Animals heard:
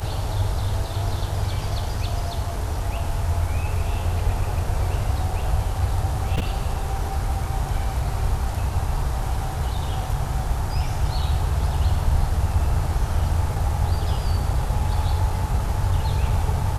Great Crested Flycatcher, Ovenbird, Red-eyed Vireo